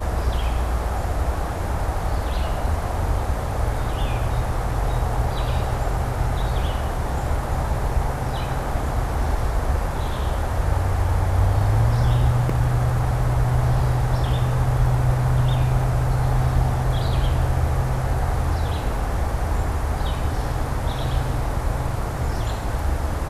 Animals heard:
Red-eyed Vireo